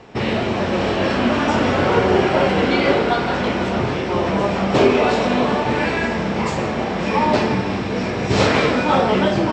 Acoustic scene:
cafe